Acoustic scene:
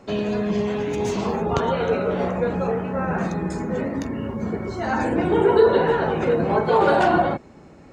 cafe